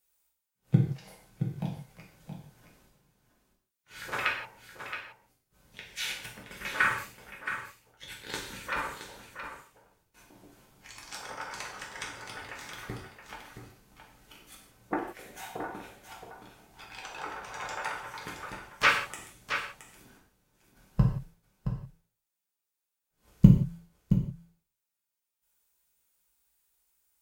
Book Pack
The sounds of a large leatherbound book.
Actions:
1. Picking up
2. Flipping page one by one
3. Flipping through multiple pages
4. Closing the book
book, closing, page, pick, turn